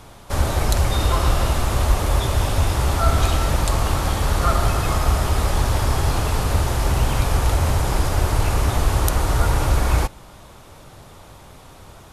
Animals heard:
Canada Goose